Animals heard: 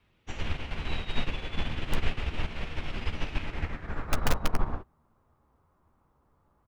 Black-and-white Warbler, Black-capped Chickadee, Black-throated Green Warbler